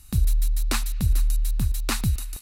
Stezzer 102 break
This is a boomy break beat I made at 102bpm. It utilises a variety of individual free percussive hits, sequenced in free tracker program, Jeskola Buzz.
underground, industrial, breakbeat, hop, punchy, stezzer, trash, bpm, sub, bass, break, hip, drum, punch, buzz, jeskola, beat, 808, boom, box, kit, 102